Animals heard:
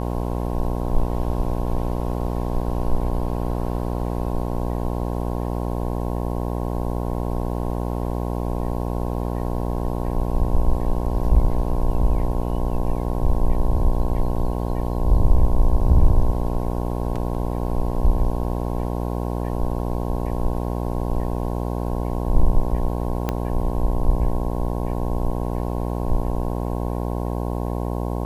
Erckel's Francolin, Hawaii Amakihi, Red-billed Leiothrix